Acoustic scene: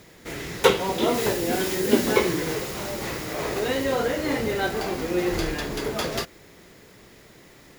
restaurant